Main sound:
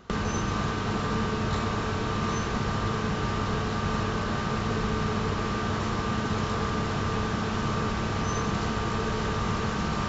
pump